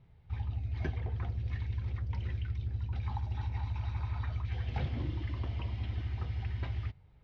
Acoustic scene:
kitchen